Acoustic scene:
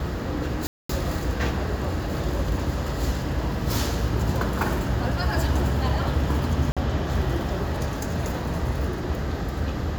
residential area